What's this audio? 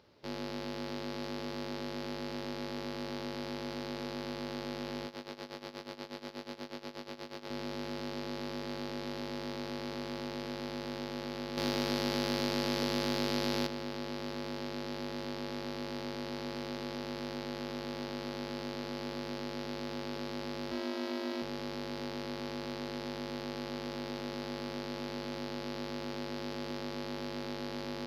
Tascam 246 (Buzz) 2
Induction coil pickup recording of a Tascam 246 four track cassette recorder. Recorded with a Zoom H5 portable recorder and a JrF Induction Coil Pick-up
electronic, experimental, cassette-tape, fx, 4-track, effect, four-track, tascam, soundscape, drone, field-recording, sci-fi, electromagnetic, noise, dark, cassette, abstract, tape-machine, induction-coil